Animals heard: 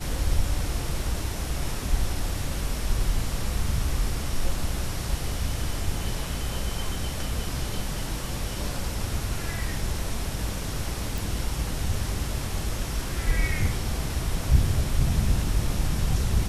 Long-tailed Manakin